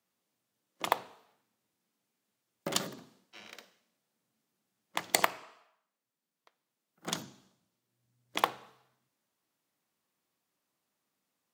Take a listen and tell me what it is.
Turning my doorknob into the door latch